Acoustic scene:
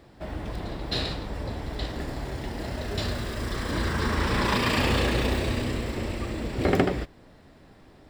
residential area